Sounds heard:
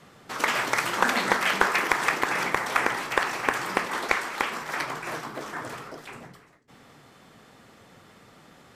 applause, crowd, human group actions